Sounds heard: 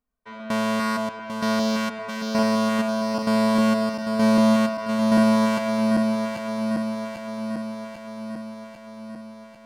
alarm